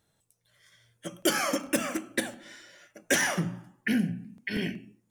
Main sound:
throat clearing